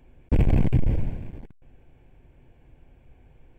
Originally some brown noise through a short envelope and filter and a bit reduction module. Sort of a cross between a kick drum and an digital explosion.